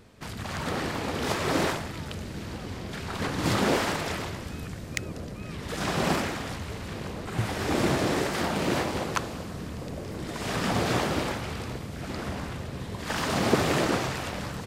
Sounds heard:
waves and surf, ocean, water